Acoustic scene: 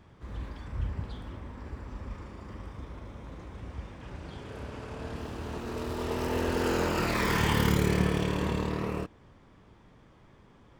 residential area